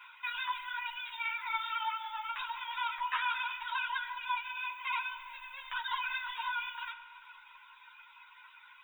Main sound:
mosquito